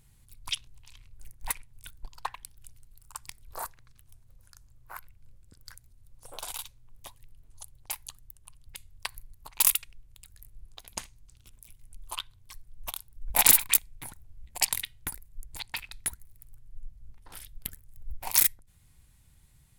Miked at 4-6" distance.
Egg pulp squished between fingers.
fluid, gelatinous, organic, squirt, squish